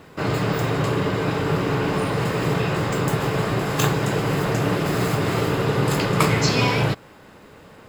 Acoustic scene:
elevator